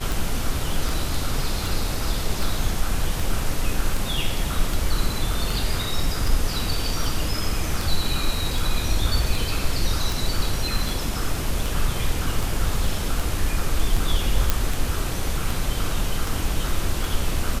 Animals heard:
American Crow, Ovenbird, Winter Wren